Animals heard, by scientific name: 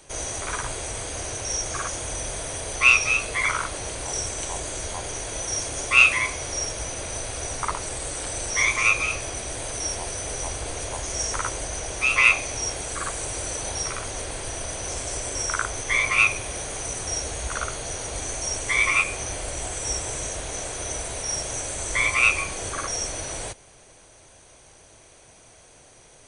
Boana albomarginata, Phyllomedusa distincta